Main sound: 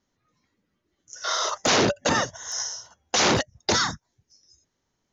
cough